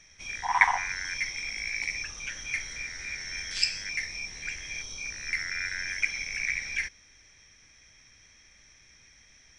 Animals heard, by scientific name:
Dendropsophus minutus, Leptodactylus podicipinus, Phyllomedusa sauvagii, Pithecopus azureus